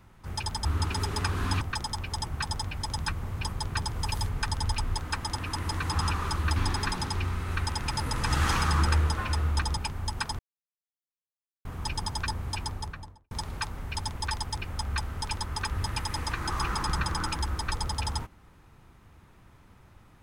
110819- windows vista crashed
19.08.2011: twentieth day of ethnographic research about truck drivers culture. Hamburg in Germany. Sound of crashed windows vista, blinker, passing by cars. Waiting for unload.
ambience, blinker, field-recording, windows-vista, truck-cab, polish, voice, truck